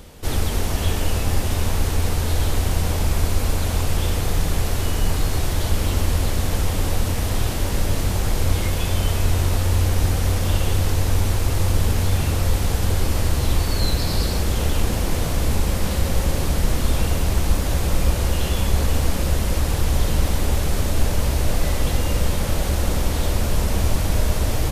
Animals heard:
American Goldfinch, Black-throated Blue Warbler, Hermit Thrush, Red-eyed Vireo